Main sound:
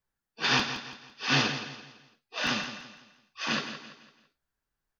sniff